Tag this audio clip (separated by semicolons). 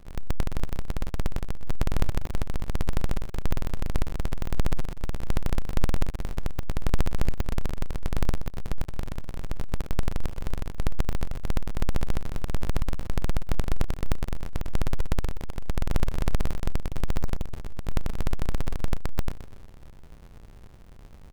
field-recording; ic; intercity-train; railway; train; traincompartment